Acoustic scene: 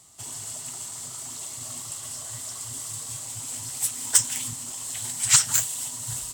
kitchen